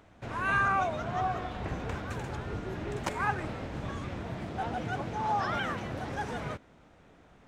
14 Street NYC Skater Amb Vox 1am FSP4824
This is an ambient recording of the late night crowd of kids at 14th street Unions Square NYC. It's where the market usually is during the day. There is some traffic present but it's mostly about the voices and energy of teens. You can hear the clack and roll of skate boards, voices and gritty near by footsteps. The file contains walla quality voices and up close stuff that you can understand. It is a tad left heavy so you may have to adjust if you are using it for stereo.
voices, vox